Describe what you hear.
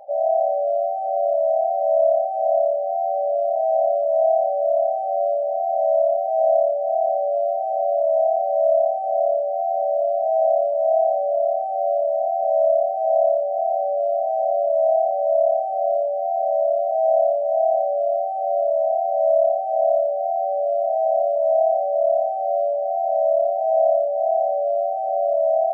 Imperfect Loops 05 (pythagorean tuning)
Cool Loop made with our BeeOne software.
For Attributon use: "made with HSE BeeOne"
Request more specific loops (PM or e-mail)
ambient, sweet, loop, electronic, background, experimental, pythagorean